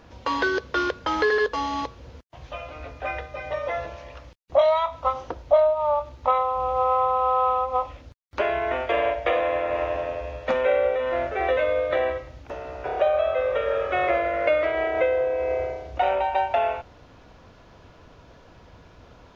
Children's Toy Musical Samples
Samples of children's toys playing different music. 4 Piano, 3 Guitars, 2 Vocals, childlike synths and celestas, and a various other drum beats in different styles.
banjo, celesta, children, guitar, kalimba, kid, low-quality, music, piano, riff, sample, sax, steel, synth, toy, violin, vocals